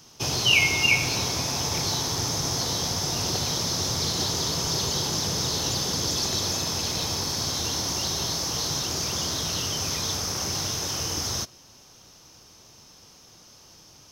A wonderful simple but nice song of the all-red Summer Tanager. Recorded in June with the everpresent insects. Recorded with Stereo Samson CO-2 microphones into a Handy Zoom H4N recorder. If you listen closely - preferably with headphones - you can hear the slight echo.
ambience, birds, field, Field-recording, forest, nature, summer, tanager, warbler, woods